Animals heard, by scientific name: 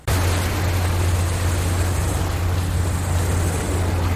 Haemopsalta rubea